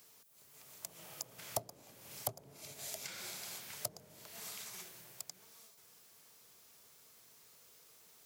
The sound contains clicks of the computer's mouse and it is also hearable some background hum and some people talking far away. Because of that noise, the Edirol R-09 HR portable recorder was placed very close to the source. It was recorded insude the upf poblenou library.